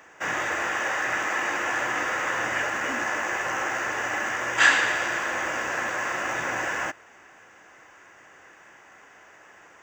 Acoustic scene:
subway